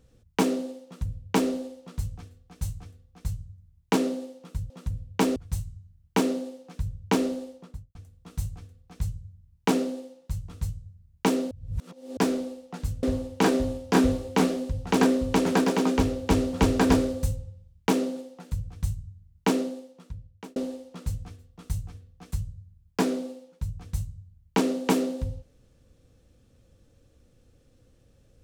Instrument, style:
drum kit, hiphop